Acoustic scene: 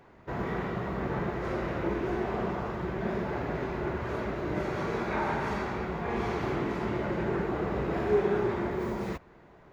restaurant